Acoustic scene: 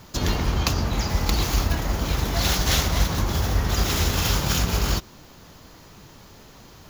residential area